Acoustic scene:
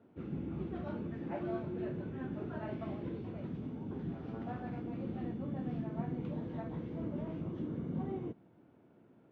subway